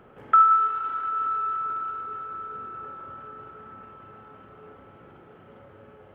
I couldn't find any real and free glockenspiel sounds,so I recorded my own on my Sonor G30 glockenspiel with my cell phone...then I manipulated the samples with Cubase.I hope you like them and do whatever you want with them!